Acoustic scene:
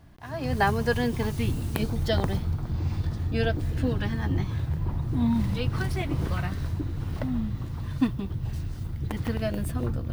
car